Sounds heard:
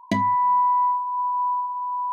acoustic guitar, guitar, plucked string instrument, musical instrument, music